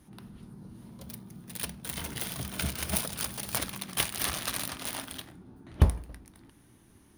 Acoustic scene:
kitchen